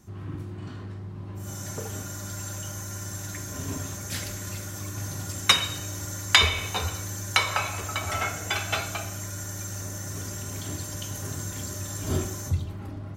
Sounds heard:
cutlery dishes, microwave, running water